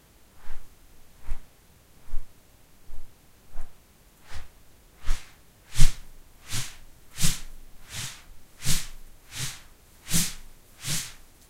This is the raw version, I also uploaded a denoised one.
I swang a straw broom.